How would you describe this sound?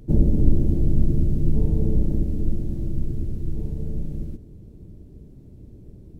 a dark drowsy stab from a horror film i scored; made in Native Instruments Kontakt and Adobe Audition